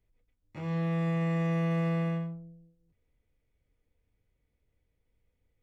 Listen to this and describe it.
Part of the Good-sounds dataset of monophonic instrumental sounds.
instrument::cello
note::E
octave::3
midi note::40
good-sounds-id::4281